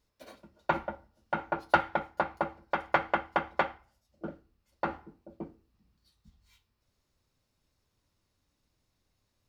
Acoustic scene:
kitchen